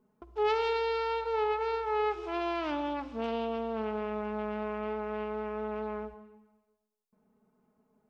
A jazz lick played on a slide trumpet. Recorded using a dynamic microphone. Added reverb and delayed right channel from left to add "stereo effect"
slide-trumpet, soprano-trombone, jazz